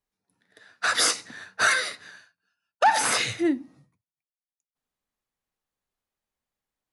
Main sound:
sneeze